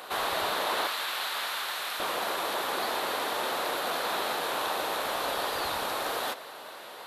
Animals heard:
Hawaii Amakihi